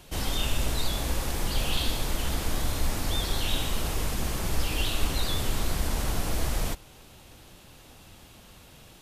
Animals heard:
Hermit Thrush, Red-eyed Vireo